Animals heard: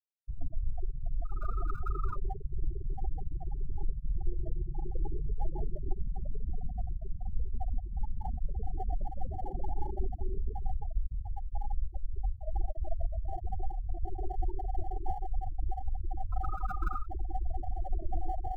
Blue-headed Vireo, Hairy Woodpecker